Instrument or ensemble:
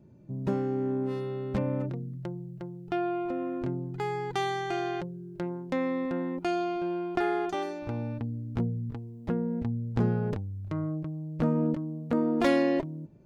acoustic guitar